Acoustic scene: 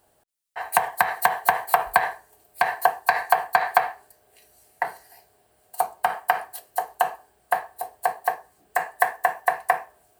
kitchen